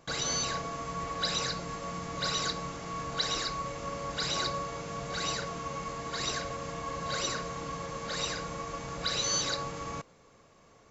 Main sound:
slide rail